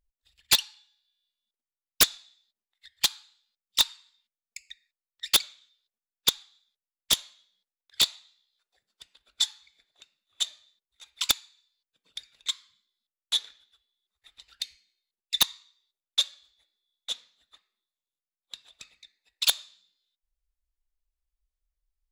Short and sudden twisting of a glas opening against another one with a slightly smaller but fitting opening.
Possible use as fragments/sublayer in sounddesign.